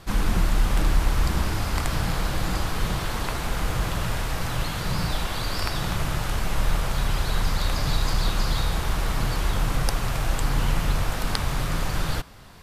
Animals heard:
Common Yellowthroat, Ovenbird